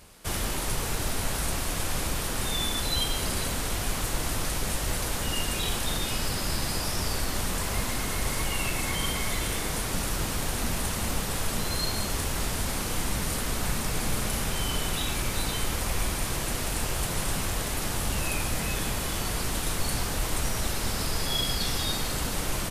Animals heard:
Hermit Thrush, Northern Flicker, Orange-crowned Warbler